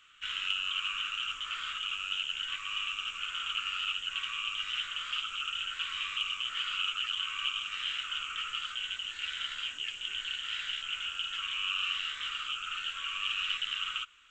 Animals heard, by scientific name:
Dendropsophus nahdereri, Leptodactylus latrans, Scinax perereca